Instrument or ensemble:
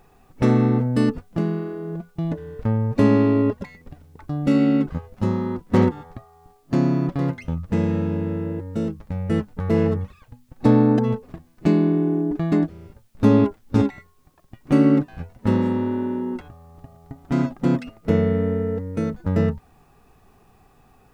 acoustic guitar